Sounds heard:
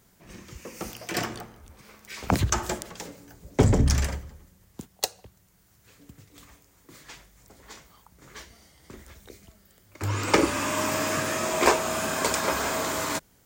door open close, footsteps, light switch, vacuum cleaner